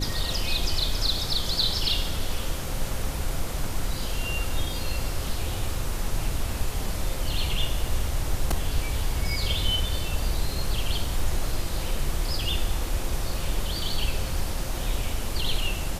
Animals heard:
Hermit Thrush, Ovenbird, Red-eyed Vireo